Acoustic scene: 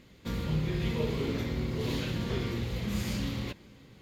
restaurant